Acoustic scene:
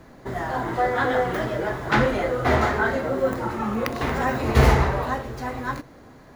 cafe